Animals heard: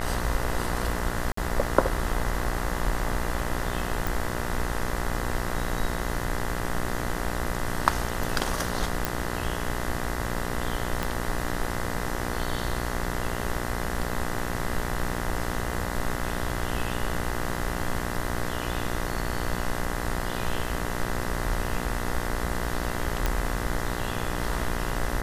Black-throated Green Warbler, Red-eyed Vireo